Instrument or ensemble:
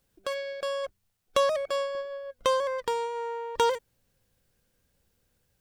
acoustic guitar